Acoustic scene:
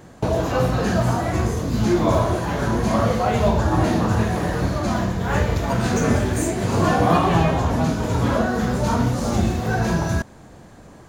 restaurant